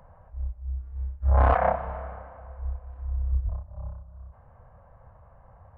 deep growl 4
Tweaked a preset and ended up with some of these. Might be useful to someone.
2 OSCs with some ring modulation ,distortion and reverb.
alien, fx, horror, robot, sci-fi, synth